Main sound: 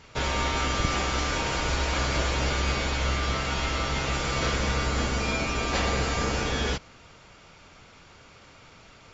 fan